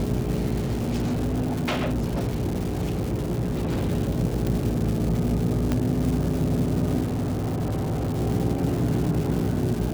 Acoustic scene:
bus